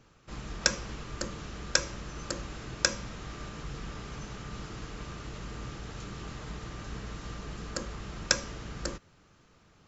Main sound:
valve